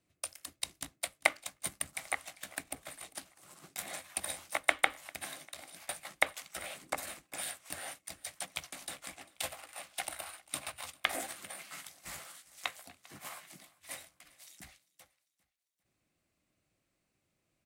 Cracker Foley 4 Far
Graham cracker foley recorded with a pair of mics in XY stereo arrangement (close), and small diaphragm condenser mic (far) running parallel. Processed in REAPER with ambient noise reduction, compression, and EQ. Each file mixed according to the title ("far" or "close" dominant).
dusting, design, foley, pop, steps, sound-design, food, dry-bread, sound, sounddesign, sfx, crumbling, gingerbread, cookie, crackers, step, foods, cookies, effects, footstep, crumbles, dust, crumble, graham, gamesound, cracker